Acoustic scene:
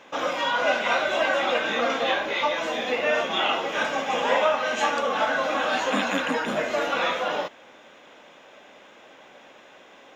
restaurant